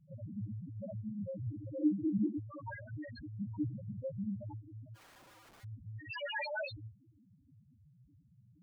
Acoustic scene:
kitchen